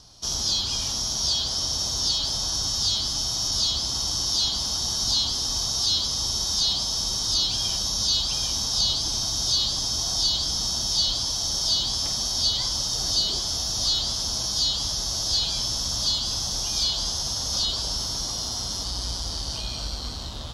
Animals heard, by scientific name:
Neotibicen pruinosus